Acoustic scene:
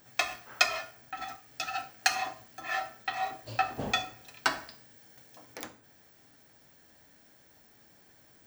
kitchen